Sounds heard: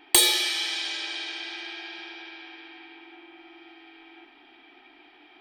cymbal, percussion, musical instrument, music